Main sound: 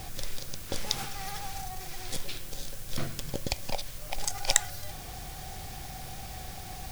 mosquito